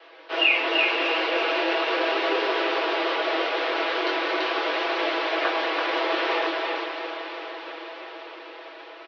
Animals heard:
Streaked Saltator, White-tipped Dove